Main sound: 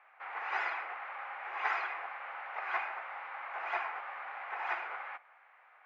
slide rail